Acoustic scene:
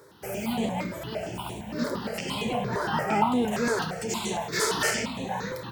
restaurant